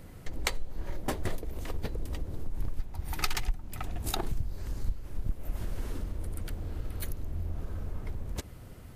I'm arriving with my bike and fasten it to an appropriate piece of street furniture. I walk towards and climb the stairs that lead from the street to the door that gives access to the staircase I share with 7 others and find my keys, at first I take the wrong keys. I unlock the door to open it. I wipe my feet on the doormat. I open the mailbox and take out what's in it before closing it again. I climb the stairs to the third floor where I open the door to my apartment. I close it again and walk into my livingroom throwing the keys on the table. My shoes are wet and I wear corduroy jeans. Recorded with an Edirol-R09 in the inside pocket of my jacket.